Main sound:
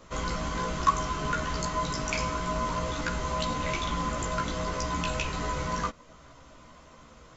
pump